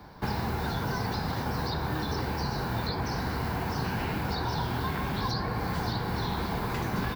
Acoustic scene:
residential area